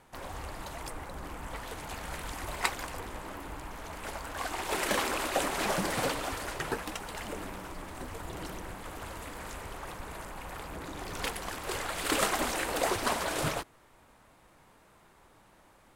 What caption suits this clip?
Baltic sea Tallinn 21.01 3
Recorded Tascam DR44WL at winter morning near baltic sea
Winter, Beach